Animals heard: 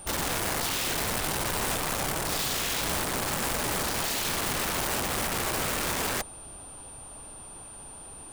Red-eyed Vireo